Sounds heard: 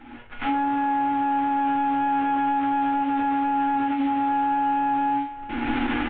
wind instrument and woodwind instrument, musical instrument, music